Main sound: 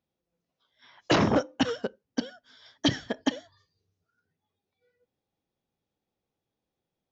cough